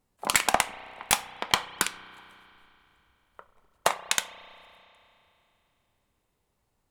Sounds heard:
crushing